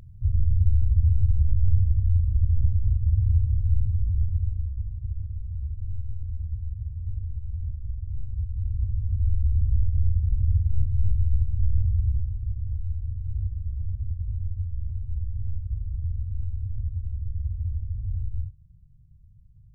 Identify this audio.
The Paranormal Activity Sound
A recreation of the famous Paranormal Activity Sound. Created by slowing down brownian noise and applying extensive equalization. The sound is loopable and matches the frequency spectrum as the one in the first movie.
Ghost, Spirit, Activity, Brownian, Suspense, Paranormal, Drone, Loop, Horror, Bass, Scary, Ambient